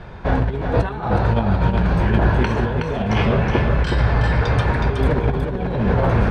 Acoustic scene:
restaurant